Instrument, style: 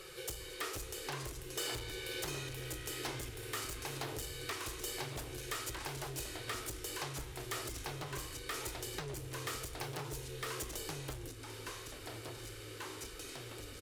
drum kit, afrocuban